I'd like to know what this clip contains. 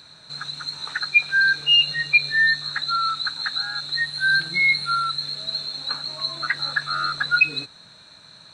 Tropical Bird Sounds 03
Taken during a field trip at the Natural History Museum in Barcelona, Spain (2019). A collection of sounds of different bird species, a few of them already extinct.
rainforest, birds, jungle, tropical, bird, nature, exotic